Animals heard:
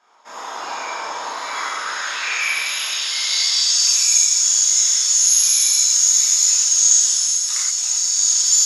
Hauxwell's Thrush